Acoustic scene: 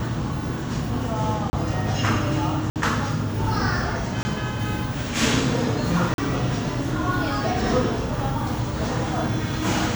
cafe